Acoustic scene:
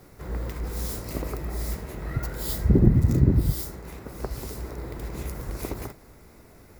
residential area